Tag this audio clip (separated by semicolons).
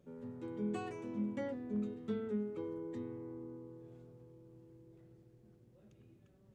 arpeggiation; Guitar; Nylon; strings